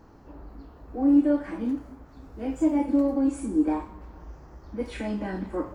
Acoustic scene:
subway station